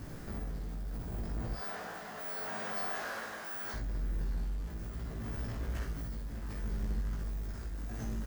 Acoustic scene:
bus